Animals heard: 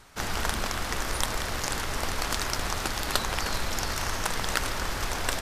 Black-throated Blue Warbler